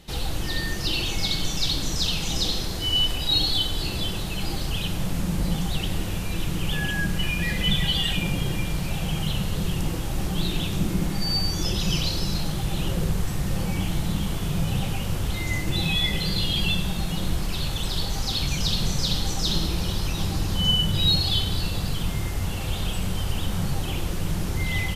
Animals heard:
Hermit Thrush, Ovenbird, Red-eyed Vireo